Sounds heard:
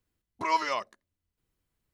male speech and man speaking, speech, human voice